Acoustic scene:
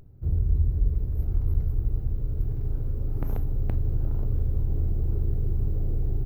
car